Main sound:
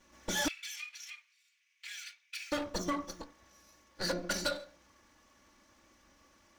cough